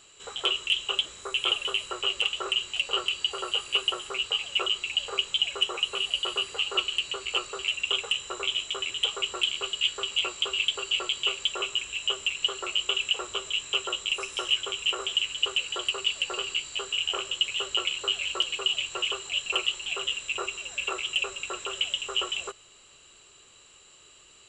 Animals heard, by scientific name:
Boana faber, Elachistocleis bicolor, Physalaemus cuvieri, Sphaenorhynchus surdus